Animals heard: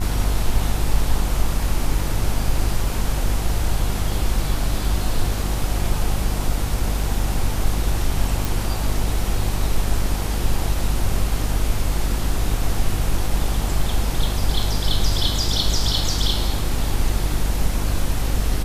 Ovenbird